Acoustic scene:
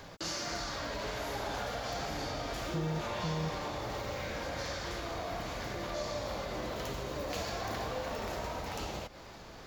crowded indoor